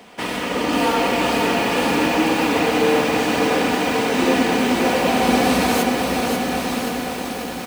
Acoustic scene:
subway station